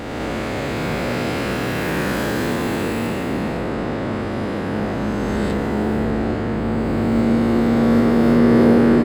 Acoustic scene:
street